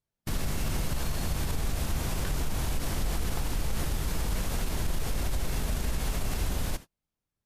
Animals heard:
Black-throated Green Warbler, Red-breasted Nuthatch